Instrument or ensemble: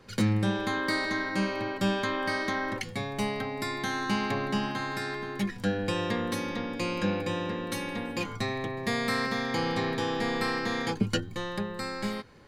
acoustic guitar